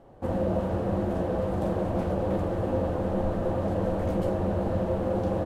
0297 Noisy device Mullae
Noisy device from the floor.
20120616